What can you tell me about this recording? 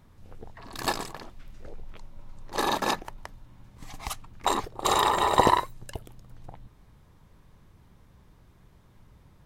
sipping a juice box
The last sips of a juice box through a straw.
drinking, juice-box, sipping, straw, tetra-pack